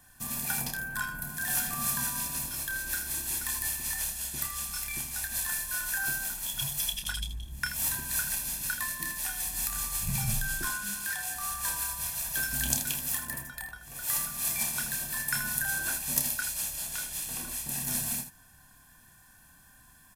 Soundscape GEMSEtoy David
After listening to mySounds from our partner school David made a selection to create a Soundscape